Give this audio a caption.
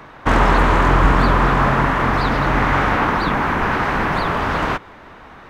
Traffic in the morning in Berlin. Prenzlauer Promenade
town, urban